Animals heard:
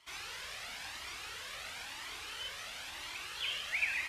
Black-headed Grosbeak, Orange-crowned Warbler